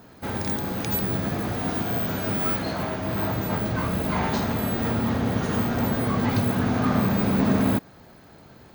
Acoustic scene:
bus